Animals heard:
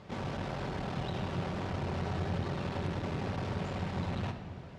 Black-capped Chickadee, Red-eyed Vireo